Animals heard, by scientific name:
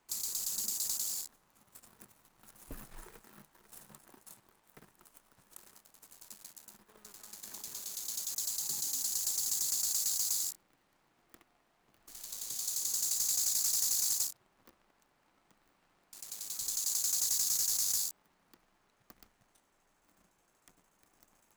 Chorthippus biguttulus